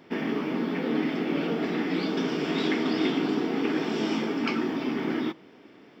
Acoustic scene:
park